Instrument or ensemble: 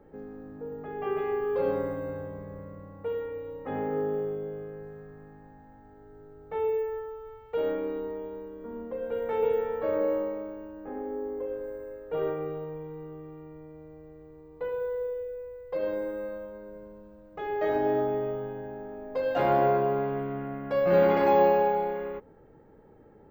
solo piano